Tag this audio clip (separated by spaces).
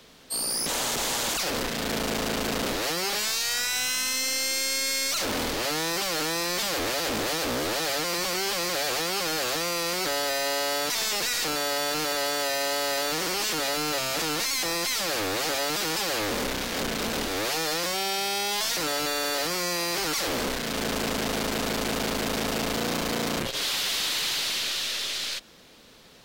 bent chainsaw harsh synth theremin